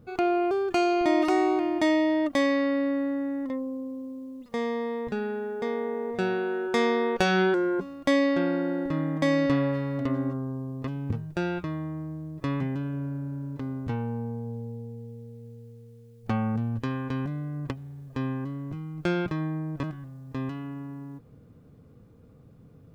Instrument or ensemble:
acoustic guitar